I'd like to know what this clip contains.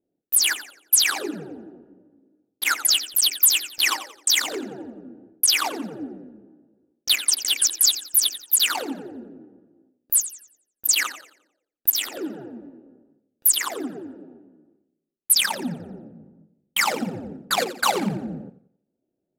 Collection of space shooter SFX for cutting and using in your game.